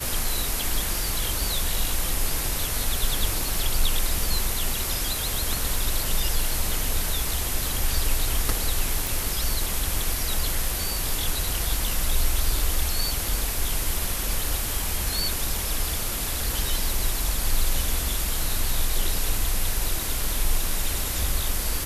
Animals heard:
Eurasian Skylark, Warbling White-eye